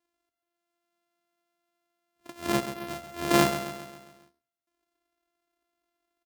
16 prisunuti zidle
Move the chair.
chair, class, classroom, move, prisunout, push, pushing, school, skola, zidle